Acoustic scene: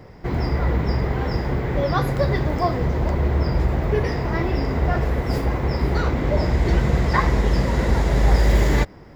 residential area